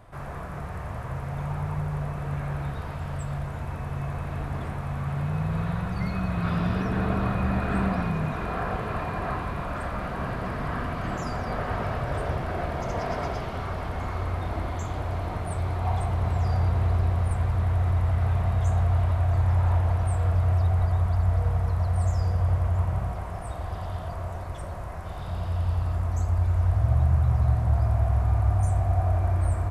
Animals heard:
American Goldfinch, Black-capped Chickadee, Mourning Dove, Northern Cardinal, Red-winged Blackbird, Tufted Titmouse, unidentified bird